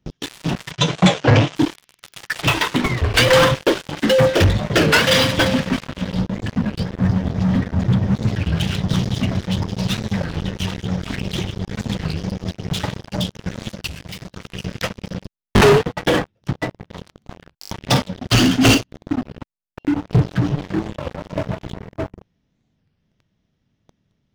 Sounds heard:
cutlery dishes, running water